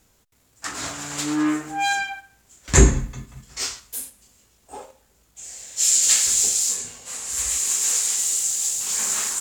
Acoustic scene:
restroom